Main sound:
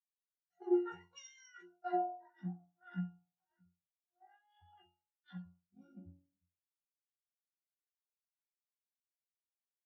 laughter